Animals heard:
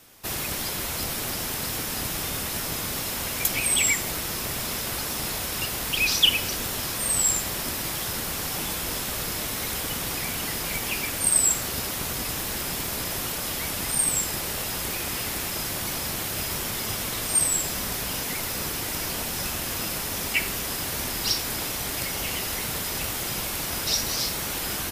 African Paradise-Flycatcher, Common Bulbul, White-bellied Go-away-bird